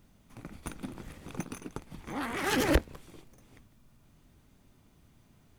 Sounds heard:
zipper (clothing), domestic sounds and home sounds